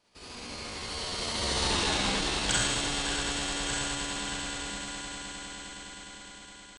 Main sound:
valve